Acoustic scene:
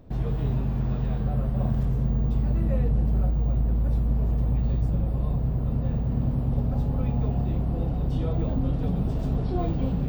bus